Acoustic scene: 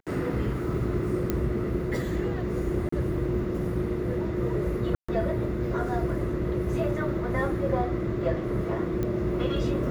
subway